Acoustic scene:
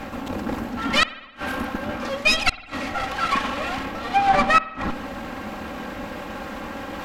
residential area